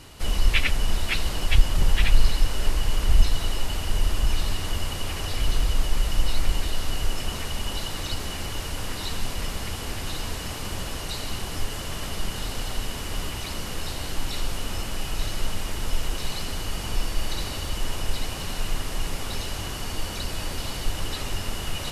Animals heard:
Black-headed Saltator, House Wren